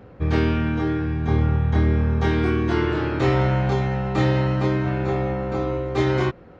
piano improvB 2 27 2011
Recorded using an Alesis QS8 keyboard using a direct signal. This sound file is unedited so you will most likely hear mistakes or musical nonsense. This sound file is not a performance but rather a practice session that have been recorded for later listening and reference. This soundfile attempts to pertain to one theme, as some of the older files can be very random. Thank you for listening.
electric, improv, improvisation, piano, practice, rough, theme, unedited